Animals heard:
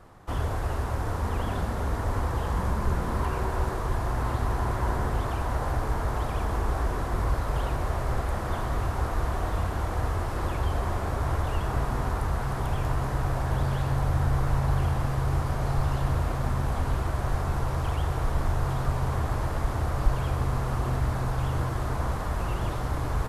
Red-eyed Vireo